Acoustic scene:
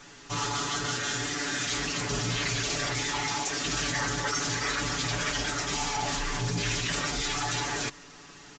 kitchen